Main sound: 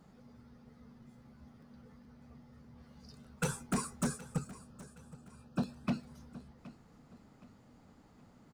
cough